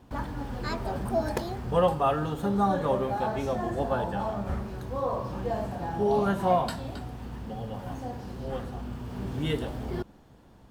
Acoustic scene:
restaurant